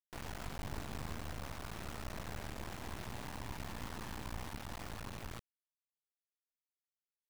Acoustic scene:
street